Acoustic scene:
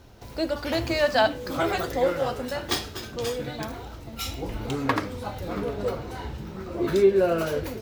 restaurant